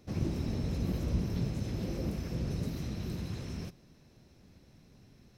Dry rolling thunder Mexican jungle
Dry rolling thunder before storm near a small village in the mexican jungle
MS encoded
field-recording, night, water